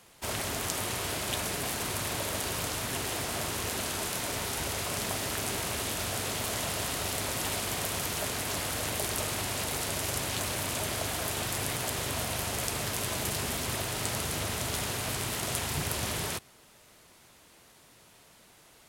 Galician Storm
h4n X/Y
ambience, rain, galiza, thunder, bird, storm, wind